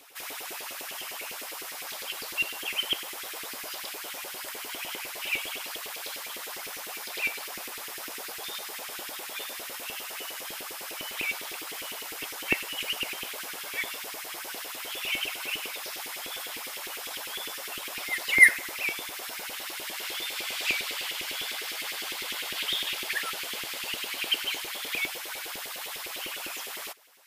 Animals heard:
African Black-headed Oriole, Common Bulbul